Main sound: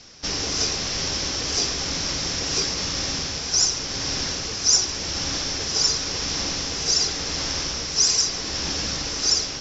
slide rail